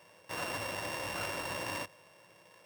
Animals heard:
American Crow, Tufted Titmouse